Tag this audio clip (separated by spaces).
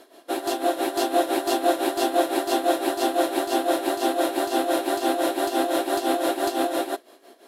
delay cut color ccmixter shifting cc